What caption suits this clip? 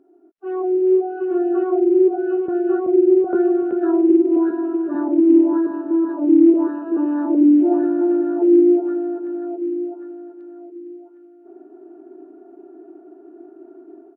Patch #?? - I added wah to Organ C2 and got this jazzy kind of thing. Quiet a bit less serious compared to the others in this set. >> Part of a set of New Age synths, all made with AnologX Virtual Piano.
ambient, loop, sad